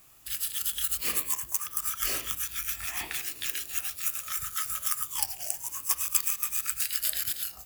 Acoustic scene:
restroom